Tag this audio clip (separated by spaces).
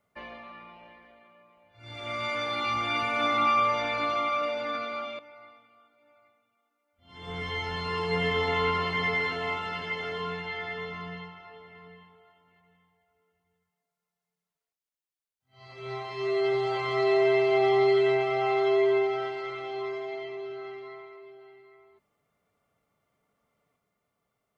Cinematic Longing Lonley Lost wishfull